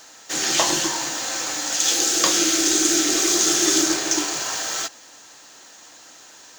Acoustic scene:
restroom